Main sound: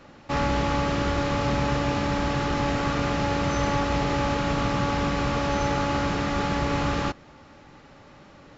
fan